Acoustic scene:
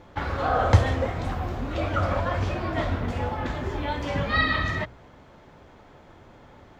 residential area